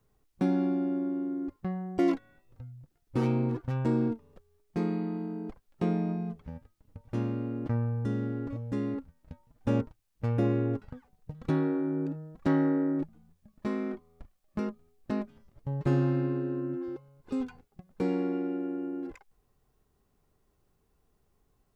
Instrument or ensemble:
acoustic guitar